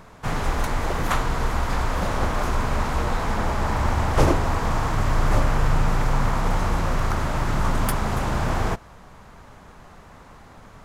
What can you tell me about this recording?
Gas Station Ambience
Atmospheric recording of a gas station in the city
gas-station, urban, cars, beep, gas, station, atmospheric, ambience, city, road